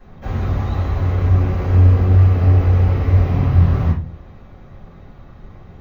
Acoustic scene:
residential area